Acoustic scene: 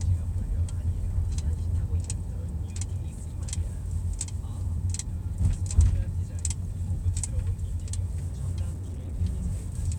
car